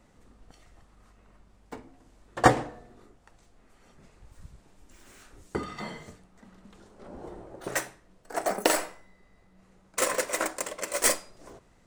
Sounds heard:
cutlery dishes, wardrobe drawer open close